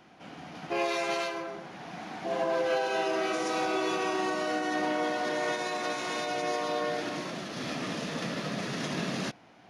Train Approaching with Whistle Blaring and Wheels Rumbling on Tracks
This is a field recording of a fast approaching freight train coming and going with whitsle blaring. I continued to record the sound of the wheels rumbling on tracks - fades at end.
This is my edited version. I'll upload the raw recording and i'll name that file "Train upon us" Recorded in Buda, Texas on Main Street
wheels, field-recording, train, approaching, rumbling, whistle, tracks